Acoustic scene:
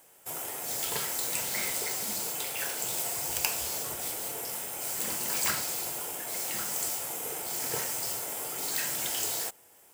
restroom